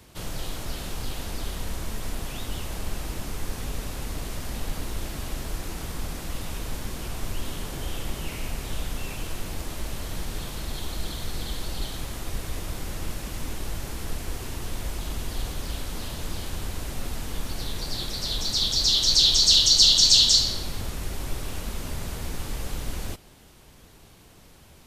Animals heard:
Ovenbird, Red-eyed Vireo, Scarlet Tanager